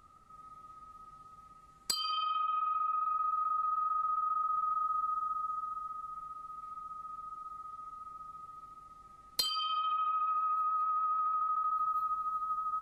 cukraus dangtelis32
metal lid spinning on various surfaces, hit by other objects
spin, lid, metal